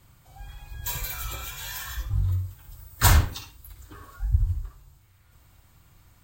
Screen door with spring opening and closing
Screen-door-with-spring, screen-door-opening-and-closing, Screen-door